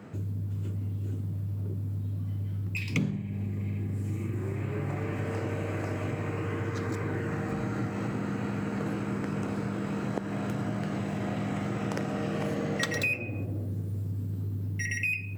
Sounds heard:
microwave